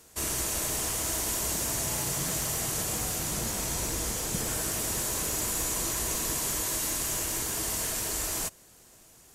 Liquid Nitrogen
I was walking down a street and there was a man at the back of a van, doing what appears to be the refilling of nitrogen tanks. No idea which of the stores in the street it was for.
Recorded with Zoom H2. Edited with Audacity.
noisy, psh, pshh, flow, nitrogen, cooling, pressure, cold, noise, gas, chemical, poison, shhh, liquid, pssh, air, chemistry, coolant